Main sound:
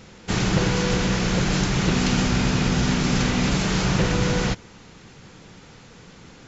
slide rail